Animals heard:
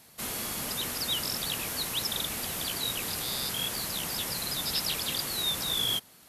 Eurasian Skylark